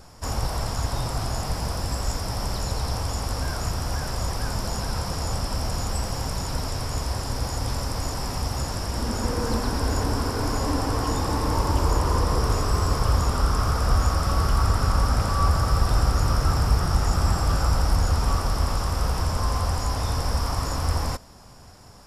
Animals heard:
American Crow, Cedar Waxwing